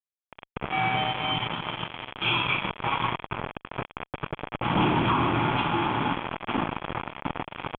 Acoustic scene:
elevator